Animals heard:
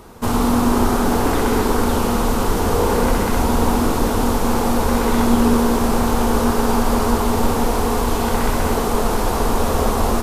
Blue-headed Vireo